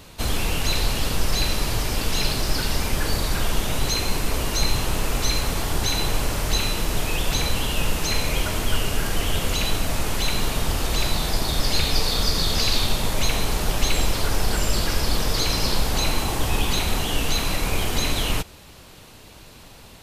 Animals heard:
American Robin, Eastern Wood pewee, Ovenbird, Scarlet Tanager